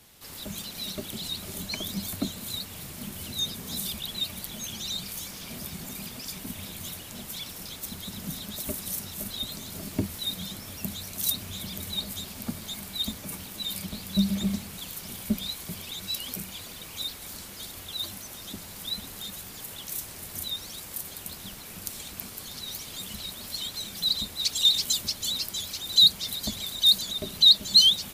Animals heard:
Red-billed Firefinch